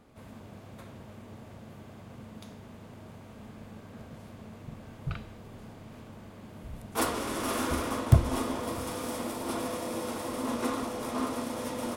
Workshop polishing machine
A machine used to polish and machine metal
buff, industrial, machine, machinery, mechanical, metal, polish, polishing, shed, tools, work, workshop